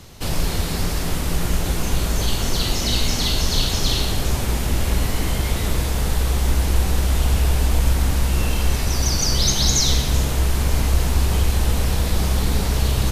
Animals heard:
Chestnut-sided Warbler, Ovenbird, Wood Thrush